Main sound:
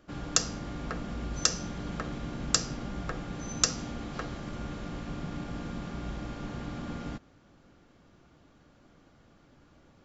valve